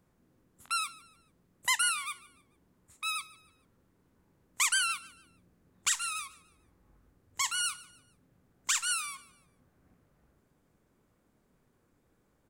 squeak-toy-squeeze full02
A rubber squeaky toy being squeezed. Recorded with a Zoom H4n portable recorder.